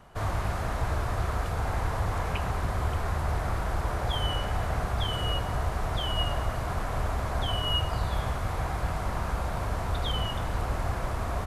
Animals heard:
Red-winged Blackbird